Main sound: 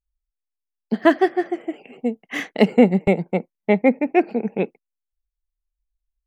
laughter